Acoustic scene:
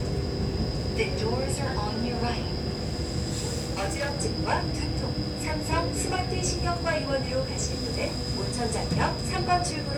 subway